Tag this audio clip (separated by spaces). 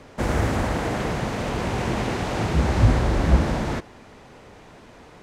waves beach flickr rumble crushing water field-recording ocean